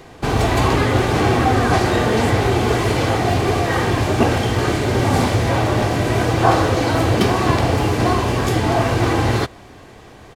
4ch surround recording of a food market situated in a closed arcade area in Greenwich/England. A hubbub of voices can be heard, many people walking by, talking and purchasing or trying diverse food on offer.
Recording was conducted with a Zoom H2.
These are the FRONT channels of a 4ch surround recording, mics set to 90° dispersion.